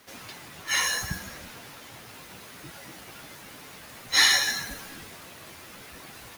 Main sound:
sigh